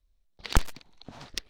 Contact mics handling noise 01
Some interesting handling noises on my contact mics.
contact-mic, handling, piezo